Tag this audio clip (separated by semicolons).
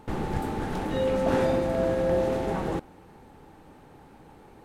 announcement-sound; automated-sounds; field-recording; rail; railway; train; trains